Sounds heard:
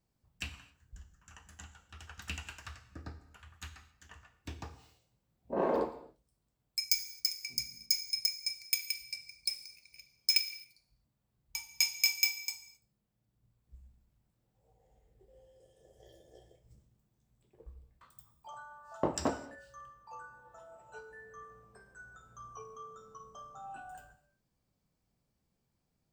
bell ringing, cutlery dishes, keyboard typing, phone ringing